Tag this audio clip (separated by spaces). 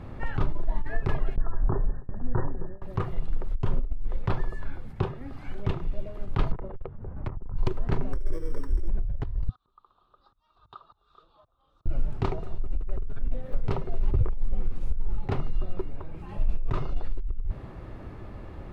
ball basket sport